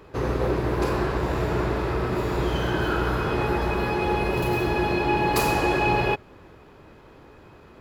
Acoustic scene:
subway station